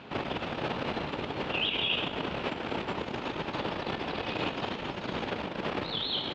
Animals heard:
Black-capped Chickadee, Ovenbird, Red-eyed Vireo